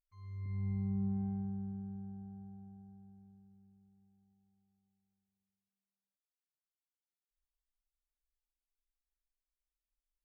Magical Glowing
Sound, Free, Glowing, Magical